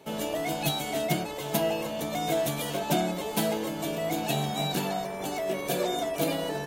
20071209.reel.ending
the ending of a traditional reel played in street performance by two guys at the uilleann pipes and bouzouki. As they finish you hear some street noise, shy clapping, and my voice thanking them.
uilleann-pipes, reel